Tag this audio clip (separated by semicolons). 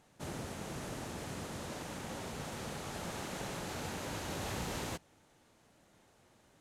coast; heavy; ocean; shore; wave; waves